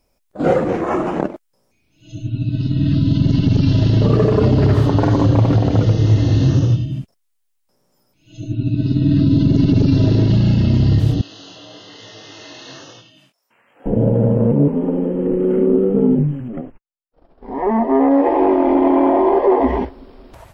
T-Rex Calls
T-rex growling, huffing, bellowing, and roaring.
I had to cover myself in Spinosaurus pee to get this. :b
animal, animals, dino, dinosaur, dinosaurs, growl, growling, prehistoric, rex, roar, roaring, T-rex, tyrannosaur, tyrannosaurus